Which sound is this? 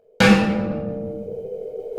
Ludwig Black Beauty Snare Drum Open Rimshot Unprocessed
Sampled of a Ludwig 14 inch by 6.5 inch Black Beauty snare drum. This is one of the most popularly recorded snares of all time. Enjoy!
cymbal, drum, ludwig, paiste, pearl, percussion, sabian, yamaha, zildjian